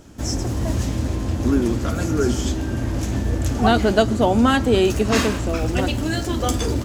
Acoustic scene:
crowded indoor